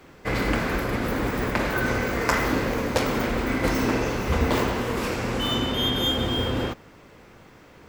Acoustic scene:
subway station